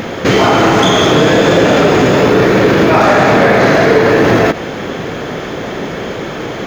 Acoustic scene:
subway station